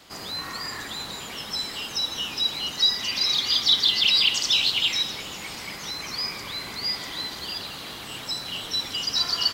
Dawn Chorus Scotland
A recording of the dawn chorus on an Olympus LS-5 digital audio recorder. Recording made on a small camp site in Arrochar Argyll 01/05/13.
birdsong, dawn-chorus, scotland